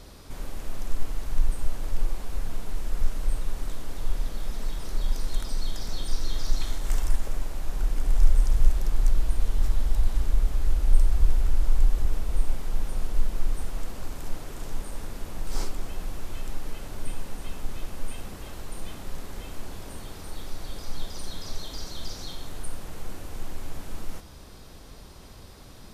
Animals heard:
Ovenbird, Red-breasted Nuthatch